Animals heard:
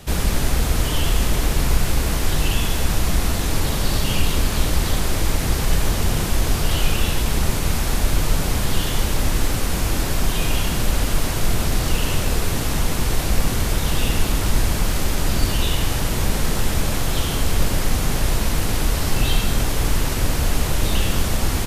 Red-eyed Vireo